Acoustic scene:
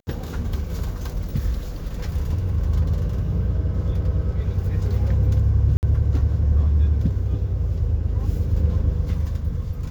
bus